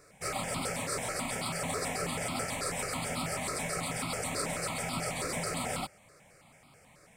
bensonhall basement
An engine of sorts, a component in an elaborate filter system beneath the RISD Printmaking studios. This sound of the Benson Hall basement was recorded on a Marantz PMD661 with built-in microphones in February 2010.
basement, engine, machine, new-england, rhode-island